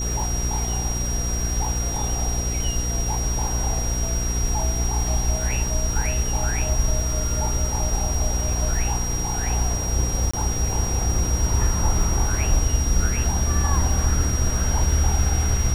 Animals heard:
Emerald-spotted Wood-Dove, Slate-colored Boubou